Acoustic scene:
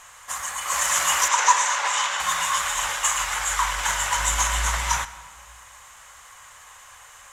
restroom